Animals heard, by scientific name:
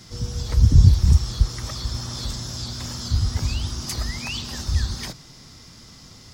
Neotibicen pruinosus